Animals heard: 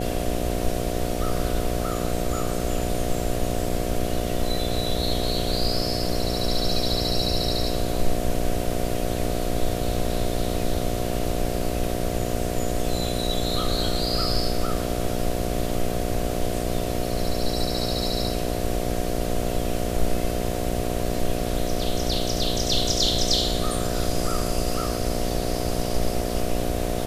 American Crow, Black-throated Blue Warbler, Blackburnian Warbler, Ovenbird, Pine Warbler, Red Squirrel